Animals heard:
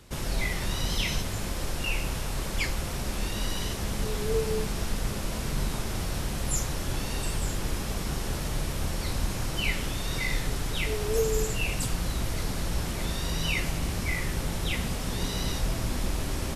Streaked Saltator, White-tipped Dove